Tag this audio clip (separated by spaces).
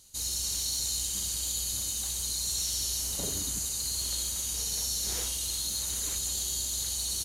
ambient Belize bird-call birds bugs Central-America cicada crickets field-recording forest insects jungle Maya monkey national-park nature nature-sounds night nighttime peaceful rain rainforest sounds trees tropical tropics